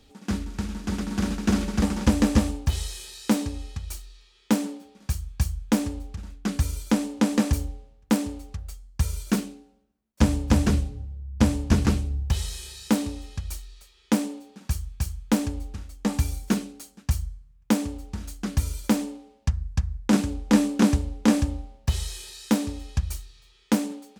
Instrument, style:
drum kit, funk